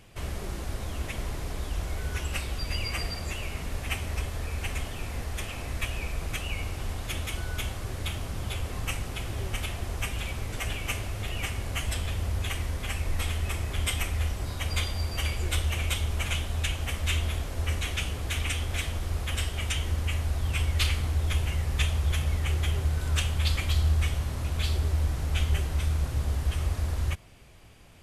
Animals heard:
American Robin, Common Grackle, Song Sparrow